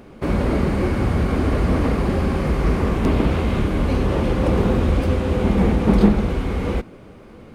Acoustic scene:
subway